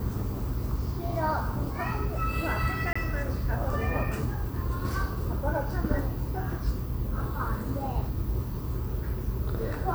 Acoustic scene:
residential area